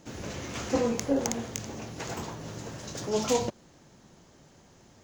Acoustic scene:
elevator